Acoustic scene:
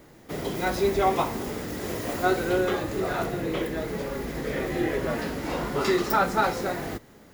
restaurant